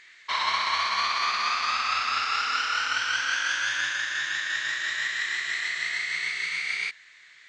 Fade-in, Pitch up
Pitched up long fade-in effect, space ship flying style.
effect, fade-in, pitch, soundesign, spaceship